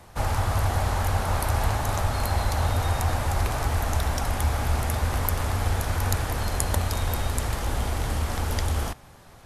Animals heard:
Black-capped Chickadee